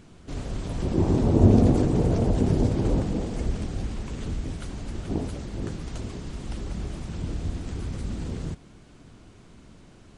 This is my first submission. It's just a remix combining 4 different thunderstorm samples from this site. Primarily based off of Martin Lightning's excellent sample remix. I mixed the samples on an Yamaha AW4416 in stereo. It fades in quickly and then becomes quite intense. After several minutes it subdues somewhat.